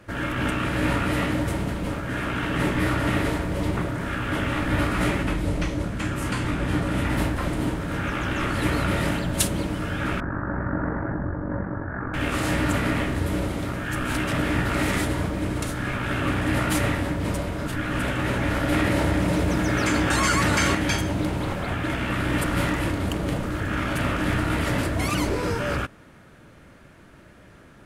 concrete mixer 080513
08.05.2013: about 12.00. Ostrow Tusski, Posadzego street in Poznan (POland). Sound of concrete mixer.
zoom h4n, internal mic
poznan, noise, concrete-mixer, workers, rythm, poland